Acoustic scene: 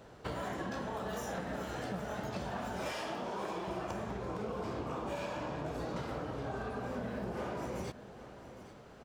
restaurant